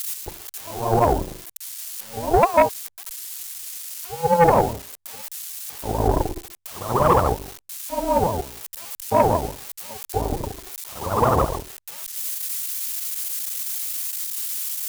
gutteral guys
Synth talking with amplitude modulation.